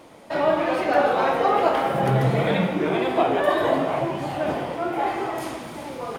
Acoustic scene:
crowded indoor